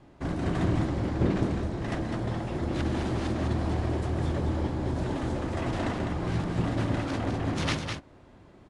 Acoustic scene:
bus